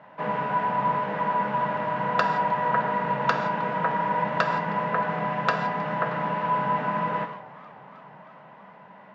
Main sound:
valve